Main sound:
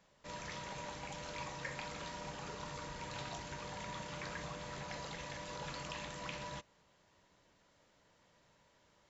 pump